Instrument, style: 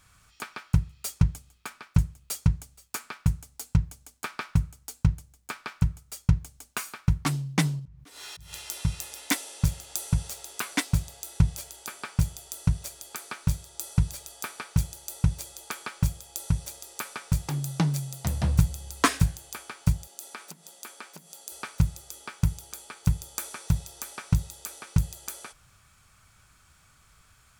drum kit, afrobeat